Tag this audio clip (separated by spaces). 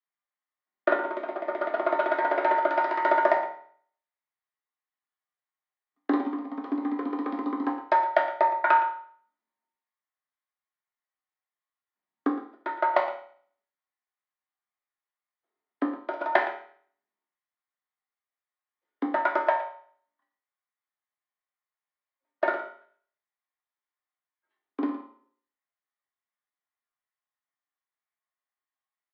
groove latin percussion